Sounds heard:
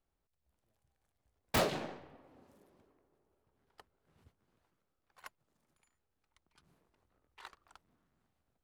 gunshot and gunfire, explosion